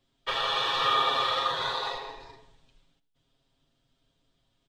dragon roar big angry
Dragon sound created for a production of Shrek. Recorded and distorted the voice of the actress playing the dragon using Audacity.
angry, beast, big, creature, dragon, huge, monster, roar, vocalization